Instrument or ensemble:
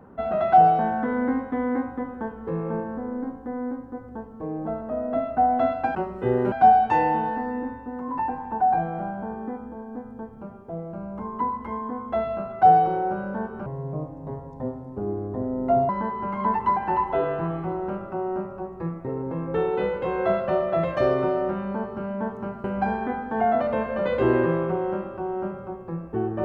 solo piano